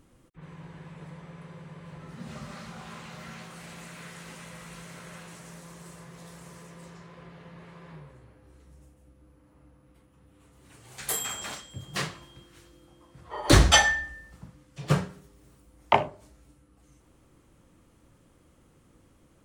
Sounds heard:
cutlery dishes, microwave, running water, toilet flushing